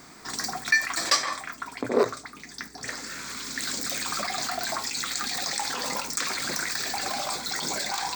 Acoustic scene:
kitchen